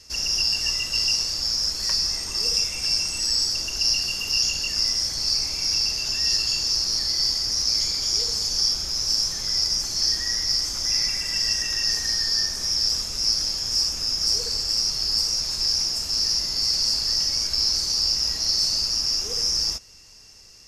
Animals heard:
Amazonian Motmot, Black-faced Antthrush, Hauxwell's Thrush